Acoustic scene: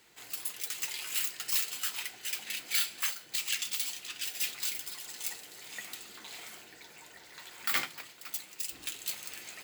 kitchen